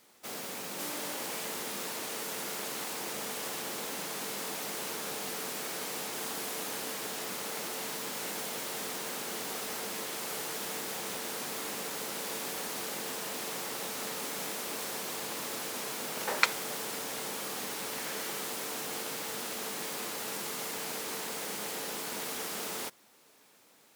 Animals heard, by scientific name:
Chorthippus brunneus